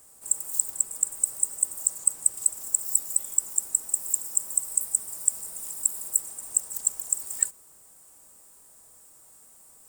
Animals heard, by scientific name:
Decticus albifrons